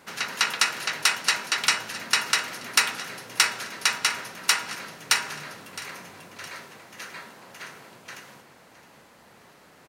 partition grid in a catholic church
Sound of moving metal grid in a church. Recorded with edirol R-09 and external OKM stereo mic.
ambience, field-recording, grid, metal